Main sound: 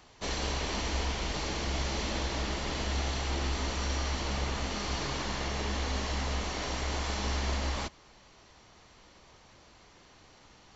fan